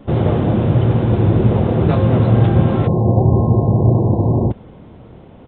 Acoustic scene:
subway station